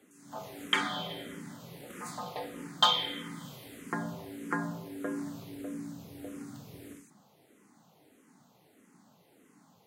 Exploration of the handrail eco, that keeps up with the stairs. Sound produced with the touch of the finger touching with different duration and speed in the handrail.
handrail, public-space, field-recording